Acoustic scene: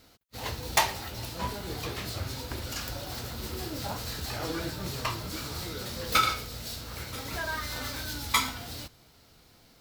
restaurant